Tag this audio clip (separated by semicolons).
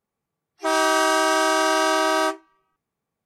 air; alberta; big; horn; industrial; loud; oil; rig; traffic; truck